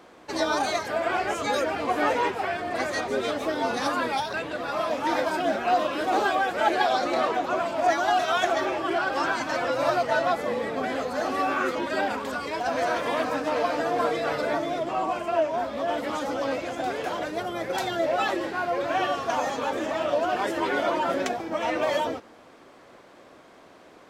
crowd ext medium loud walla Cuban men shouting arguing about basketball nearby Havana, Cuba 2008
basketball, Cubans, ext, loud, men